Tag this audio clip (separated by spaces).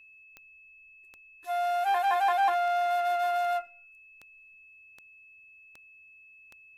band flute music musical-instrument musician note orchestra practise sample slight-vibrato trill woodwind